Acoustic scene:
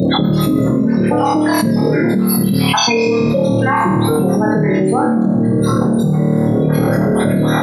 restaurant